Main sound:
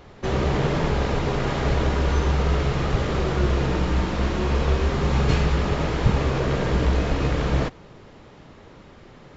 fan